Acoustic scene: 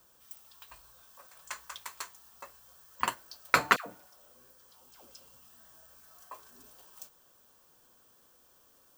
kitchen